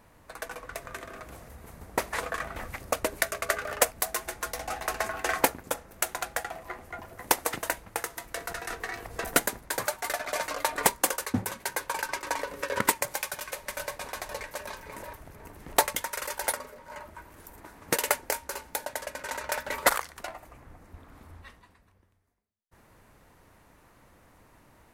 Recording of a guy kicking a beer can through the streets of Rotterdam by night